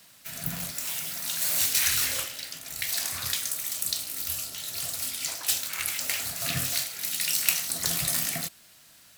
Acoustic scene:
restroom